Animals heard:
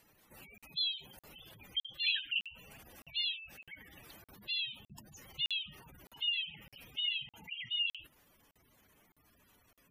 Red-fronted Barbet